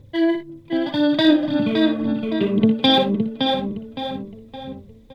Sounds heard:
electric guitar, guitar, plucked string instrument, musical instrument, music